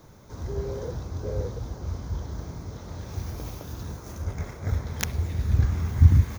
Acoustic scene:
park